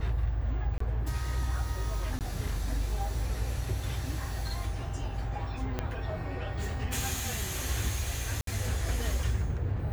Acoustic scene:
bus